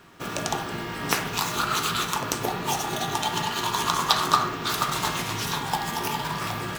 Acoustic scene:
restroom